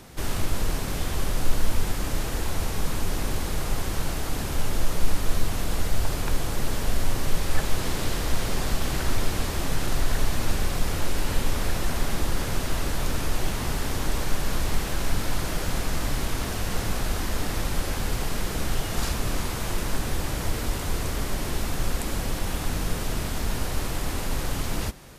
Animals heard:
Ovenbird